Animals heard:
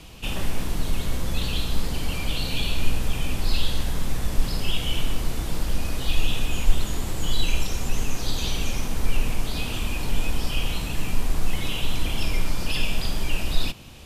Black-and-white Warbler, Hairy Woodpecker, Pine Warbler, Red-eyed Vireo, Tufted Titmouse